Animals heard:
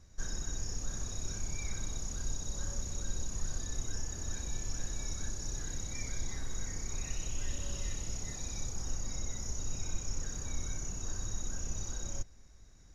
Amazonian Trogon, Buff-breasted Wren, Buff-throated Woodcreeper, Goeldi's Antbird, Gray-fronted Dove, Hauxwell's Thrush, Plain-winged Antshrike, Spot-winged Antshrike, Striped Woodcreeper, White-bellied Tody-Tyrant